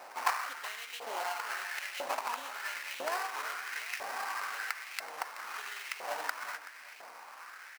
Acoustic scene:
cafe